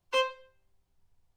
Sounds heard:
bowed string instrument, musical instrument, music